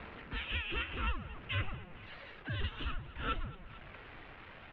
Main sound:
throat clearing